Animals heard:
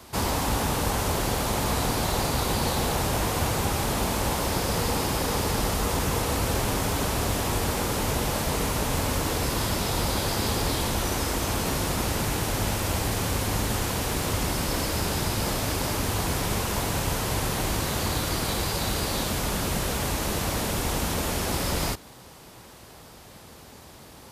Brown Creeper, Dark-eyed Junco, Ovenbird